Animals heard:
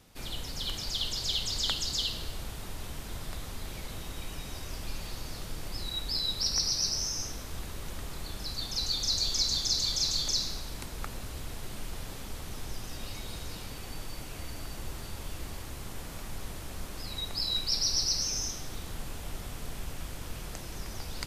Black-throated Blue Warbler, Chestnut-sided Warbler, Ovenbird, White-throated Sparrow